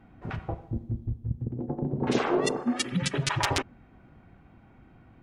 Hidden Track #4
All sounds and samples are remixed by me. A idea would be using this sound as a hidden track that can be heard on some artists music albums. e.g. Marilyn Manson.
hidden, noise, voice, processed, alien, experimental, end, track, ambience, distortion, electric, atmosphere, electronic, weird, effect, vocoder, sample